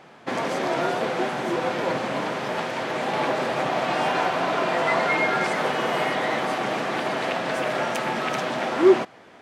WALLA Ballpark Chatter
This was recorded at the Rangers Ballpark in Arlington on the ZOOM H2. This is just a plain bed of noise at the ballpark, with no cheering or booing, etc.